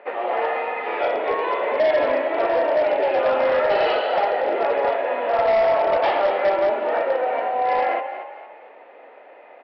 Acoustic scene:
cafe